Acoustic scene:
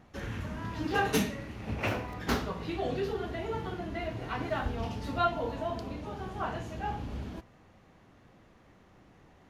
cafe